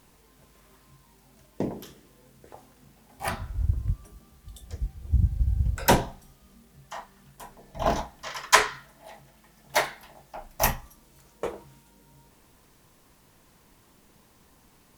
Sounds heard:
door open close, footsteps, keychain